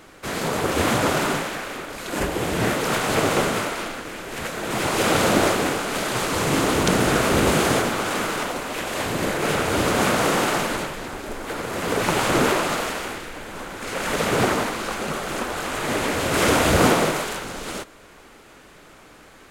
Kookkaat aallot hiekkarantaan / Bigger waves on the beach
Järven isohkot aallot lyövät rantaan, veden kohinaa.
Paikka/Place: Suomi / Finland / Puruvesi
Aika/Date: 04.07. 1994
Soundfx, Yleisradio, Tehosteet, Field-Rrecording, Lake, Suomi, Finland, Vesi, Water, Yle, Finnish-Broadcasting-Company